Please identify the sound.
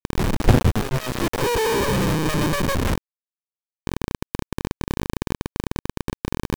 SciFi Gun - Plasma Hyper Lance 1
Hyper Lance 1
custom NI Razor patch